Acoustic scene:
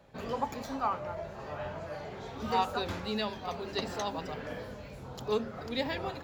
restaurant